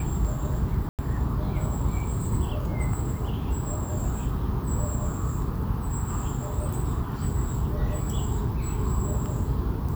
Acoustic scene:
park